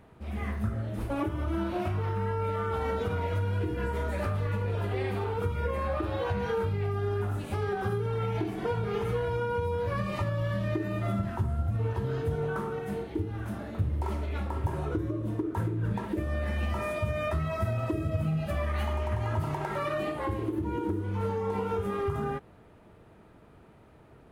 In a bar in Trinidad, Cuba
In a bar in Trinidad in the south of Cuba. A band playing, people talking. Recorded with an Olympus LS-14.